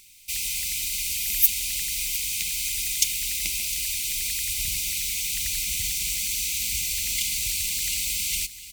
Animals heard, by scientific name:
Poecilimon thoracicus